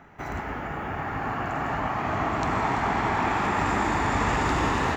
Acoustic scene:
street